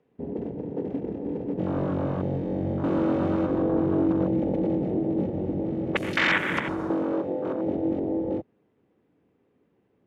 ambient 0005 1-Audio-Bunt 3
ambient, breakcore, bunt, digital, DNB, drill, electronic, glitch, harsh, lesson, lo-fi, loop, noise, NoizDumpster, rekombinacje, space, square-wave, synthesized, synth-percussion, tracker, VST